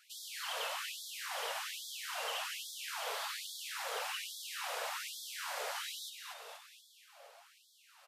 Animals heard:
Red-eyed Vireo